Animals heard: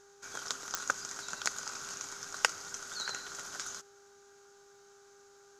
Apapane